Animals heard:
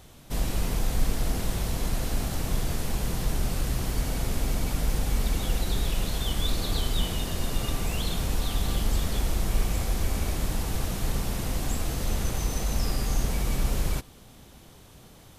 Black-throated Green Warbler, Blue Jay, Purple Finch